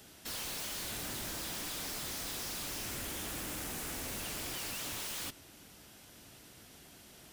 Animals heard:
Chestnut-sided Warbler, Eastern Wood pewee, Mourning Warbler, Ovenbird, Red-eyed Vireo, Scarlet Tanager